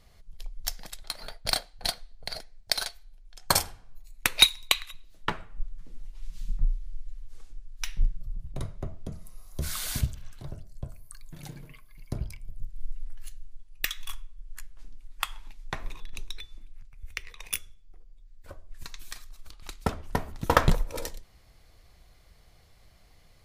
Coffee Moka
coffee-machine, home, machine, nespresso